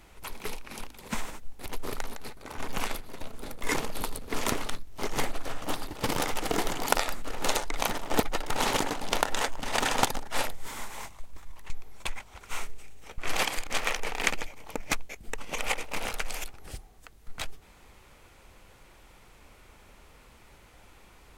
Box of matches. Recorded with Behringer C4 and Focusrite Scarlett 2i2.